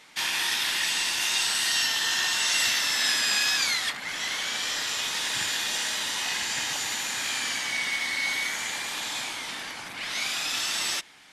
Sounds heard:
sawing, tools